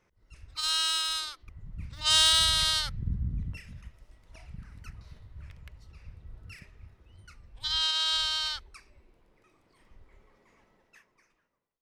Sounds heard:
livestock and farm animals and working animals, animal